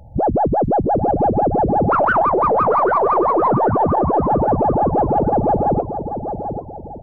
Violin thru FX pedal
Violin through filter fx on Line 6 pedal.
synth, noise, violin, ambient, filter